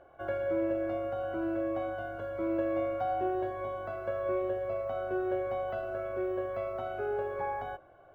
s layered piano alt
Repetitive piano melody played on my Casio synth. The same melody played with two different piano settings (ordinary piano and slow-attack piano octave higher). Second take.